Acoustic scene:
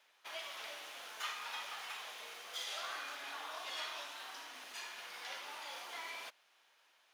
restaurant